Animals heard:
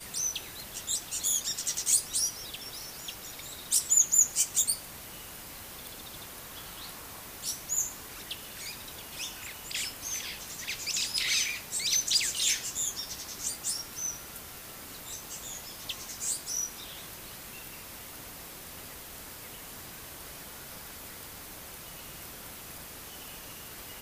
African Gray Flycatcher, White-browed Sparrow-Weaver